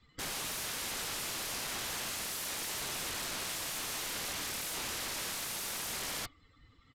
Still random frequency transformed with plugins. This time it's a saw waveform moduled by a sine LFO. Add a little of this and a little of that. Make me thing at a the sound of the rain on a strange planet!
aliens, ambience, artificial, computer, design, digital, electronics, fantasy, FX, machine, noise, robot, science-fiction, sci-fi, space, weird